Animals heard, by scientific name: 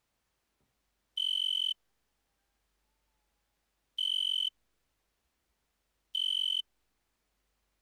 Oecanthus pellucens